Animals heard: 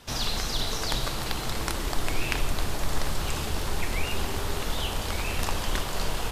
Great Crested Flycatcher, Ovenbird, Scarlet Tanager